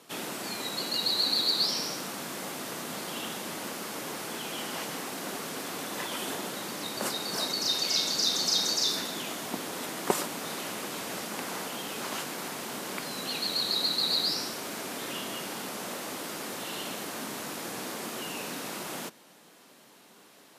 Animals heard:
Black-throated Blue Warbler, Ovenbird, Red-eyed Vireo